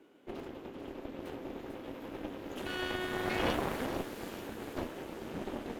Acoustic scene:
bus